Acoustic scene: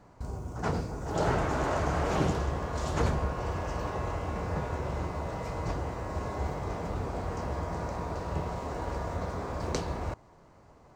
subway